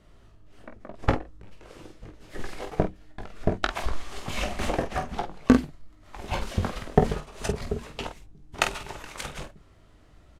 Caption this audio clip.
Cardboard Box Rustle
Opening cardboard box, then rustling what inside it.
box, rustle, cardboard